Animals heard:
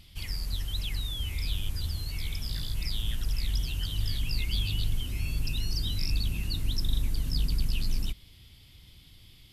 Eurasian Skylark, Red-billed Leiothrix